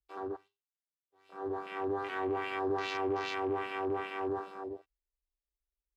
Retro Random Sound 06
electric wah wah wave with sounds in between.
Thank you for the effort.
old, electricity, original, 8bit, cool, computer, sample, woosh, effect, sound, retro, wave, tune, school